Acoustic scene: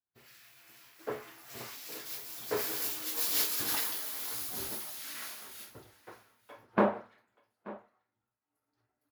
restroom